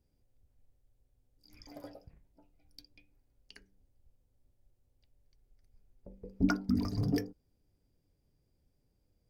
underwater bubbles made with a small plastic cup
bubble, bubbles, bubbling, glug, gurgle, hydrophone, liquid, submerged, underwater, water